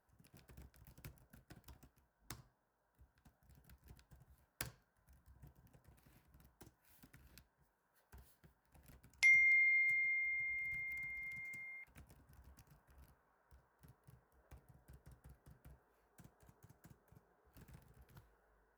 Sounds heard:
phone ringing